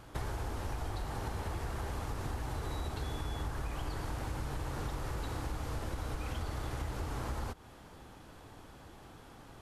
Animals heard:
Black-capped Chickadee